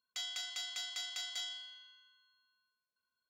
Winner! - Metal Bell Ringing Remix
We have a winner, folks! It's a bell ringing quickly, and then trailing off. Remixed from Metal Bell Ringing by Michorvath.
bell, clanging, contest, ding, dinging, metal, ringing, winner